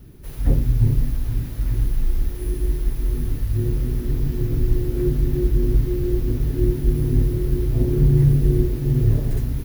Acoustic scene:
elevator